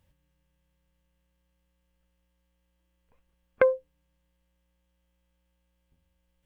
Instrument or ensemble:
electric guitar